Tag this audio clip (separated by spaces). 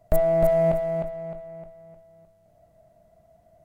100bpm electronic multi-sample synth waldorf